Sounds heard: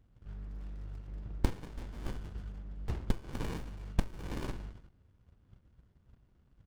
cutlery dishes